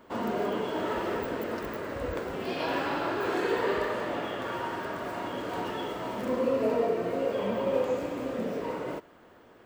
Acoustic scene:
subway station